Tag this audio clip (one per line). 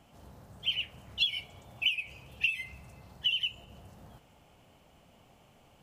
Ladner
drizzle
birdsong
robin
early
morning